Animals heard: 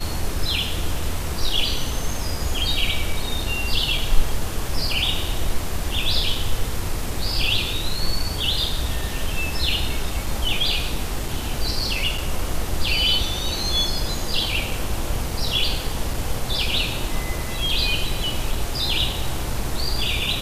Black-throated Green Warbler, Eastern Wood pewee, Hermit Thrush, Red-eyed Vireo